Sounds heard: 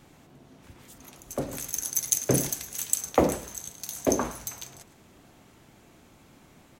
footsteps, keychain